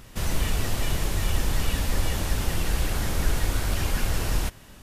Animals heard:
Red-breasted Nuthatch, Unknown